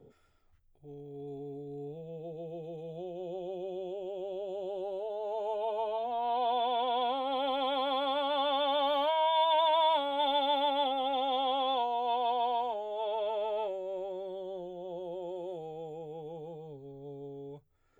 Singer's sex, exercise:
male, scales